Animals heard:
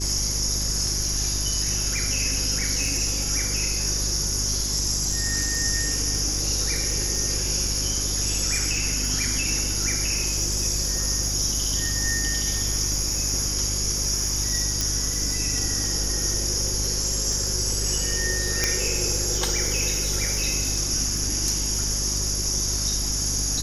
Black-faced Antthrush, Buff-breasted Wren